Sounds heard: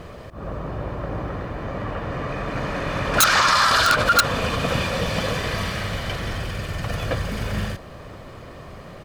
car, motor vehicle (road), vehicle